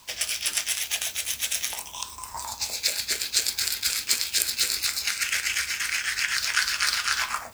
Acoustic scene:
restroom